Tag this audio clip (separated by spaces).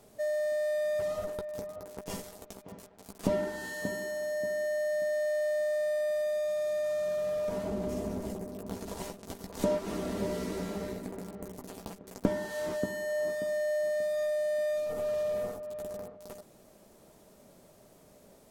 clank drop hit industrial metal-pipe ping resonance ringing scary steel-pipe